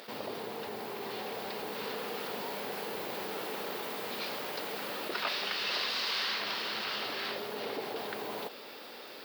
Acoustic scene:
car